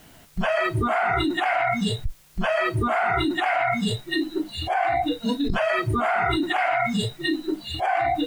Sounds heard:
dog, domestic animals and pets, animal